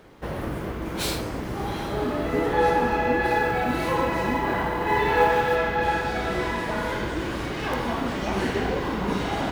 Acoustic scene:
subway station